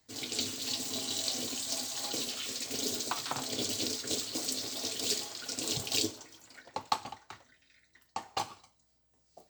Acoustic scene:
kitchen